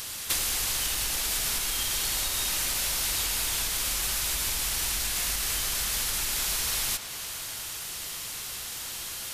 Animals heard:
Hermit Thrush